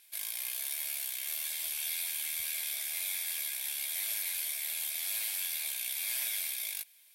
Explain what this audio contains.
Race bicycle back wheel gear rims
a racing bicycle. i liked the sound of the gear rim thingy
racingbike, bicyclesound